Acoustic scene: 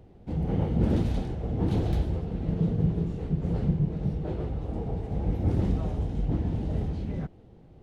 subway